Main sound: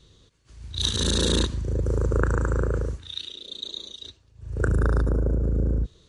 cat meow